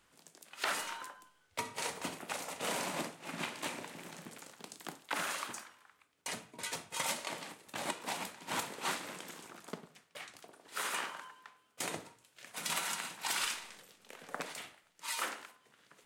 Working with shovel
working-with-shovel, shovel, recording, working, field